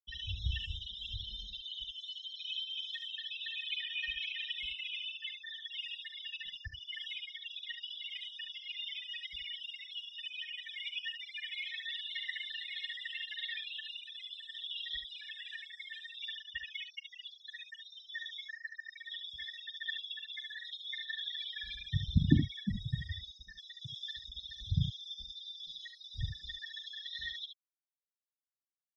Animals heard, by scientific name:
Aleeta curvicosta